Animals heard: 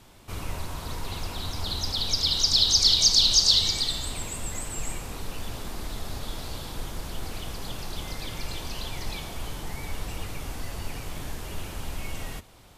Black-and-white Warbler, Ovenbird, Rose-breasted Grosbeak, Wood Thrush